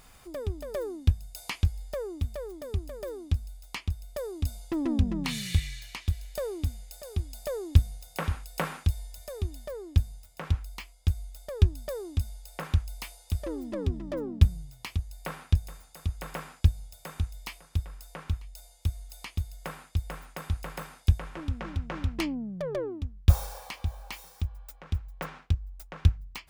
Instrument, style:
drum kit, afrocuban